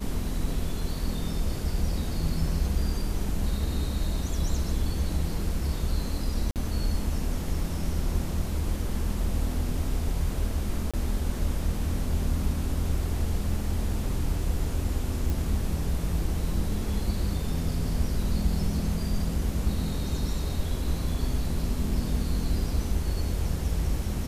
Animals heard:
American Redstart, Winter Wren